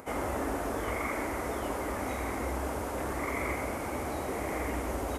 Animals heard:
American Robin, unidentified bird